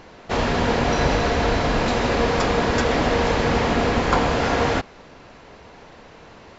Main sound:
fan